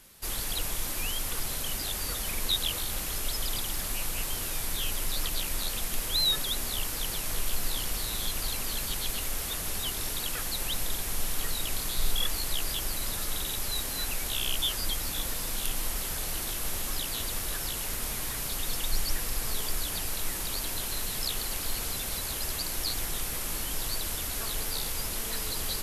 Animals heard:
Erckel's Francolin, Eurasian Skylark, Hawaii Amakihi